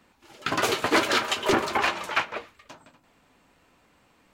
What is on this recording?
falling-planks-watering-can-platic-toys
A medley of planks, a watering can, some plastic toys, al stacked and then pushed over, crashing on the stone floor outside my house.
crash, falling-planks